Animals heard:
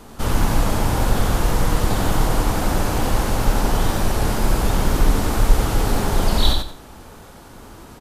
Ovenbird, Red-eyed Vireo